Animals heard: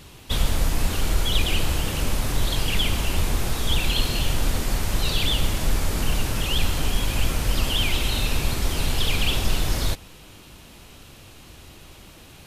Ovenbird, Red-eyed Vireo